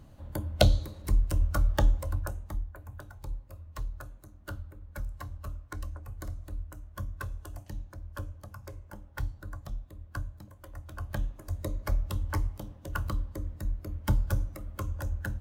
Table Drums
This is someone hitting a table like they are playing the drums.
Drums, field-recording, Music